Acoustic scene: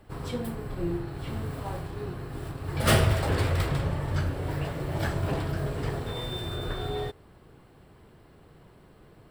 elevator